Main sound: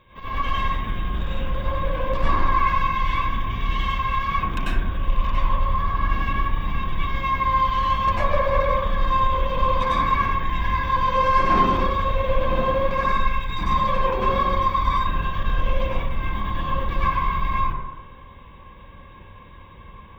mosquito